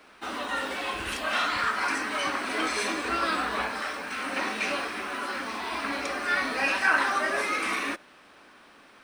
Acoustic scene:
restaurant